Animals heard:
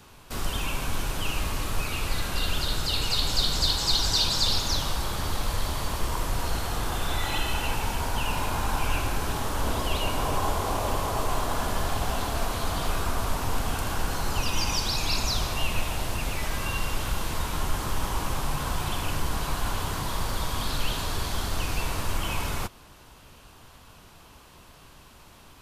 American Robin, Chestnut-sided Warbler, Ovenbird, Red-eyed Vireo, Wood Thrush